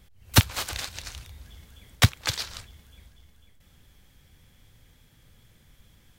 The sound of some apples dropping with a nice, soft thud on a forest floor composed of wet leaves and soft pine needles.
You'll also hear a light background of forest birds in the background.